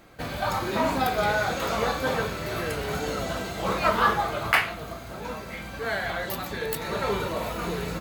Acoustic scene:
crowded indoor